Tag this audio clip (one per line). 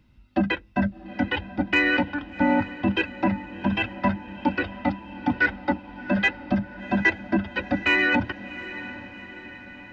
rasta
Reggae
Roots